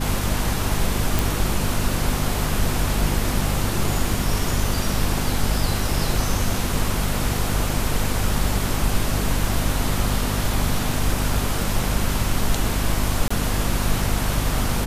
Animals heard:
Black-throated Blue Warbler, Brown Creeper